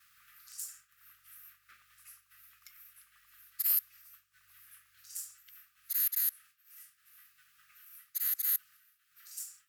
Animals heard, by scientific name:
Ephippiger diurnus